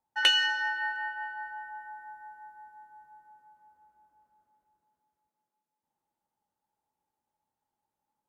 As early as the 15th Century a bell was used to sound the time on board a ship. The bell was rung every half hour of the 4 hour watch.Even numbers were in pairs, odd numbers in pairs and singles.